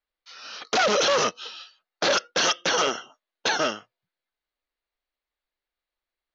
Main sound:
cough